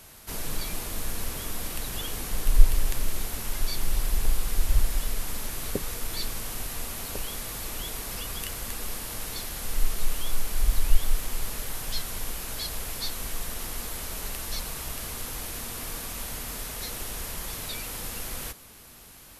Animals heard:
Hawaii Amakihi, House Finch